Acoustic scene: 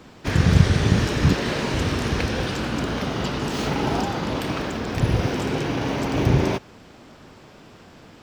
street